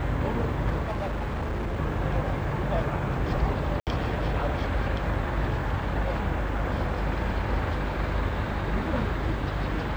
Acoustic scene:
residential area